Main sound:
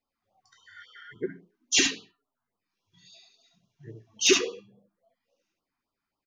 sneeze